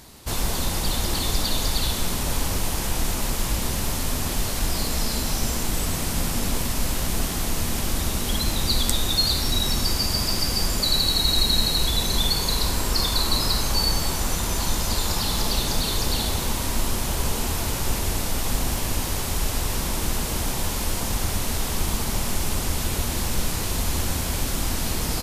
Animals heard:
Black-throated Blue Warbler, Ovenbird, Winter Wren